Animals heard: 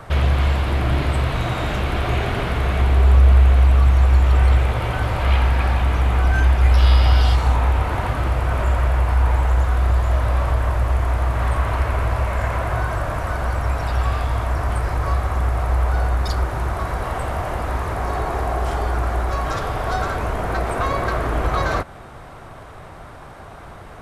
Canada Goose, Red-winged Blackbird, Song Sparrow